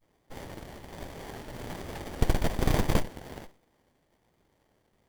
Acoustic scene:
kitchen